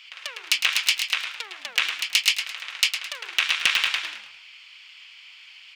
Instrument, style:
drum kit, funk